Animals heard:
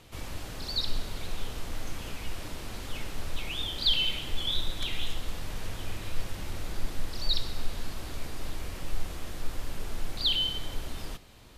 Blue-headed Vireo, Scarlet Tanager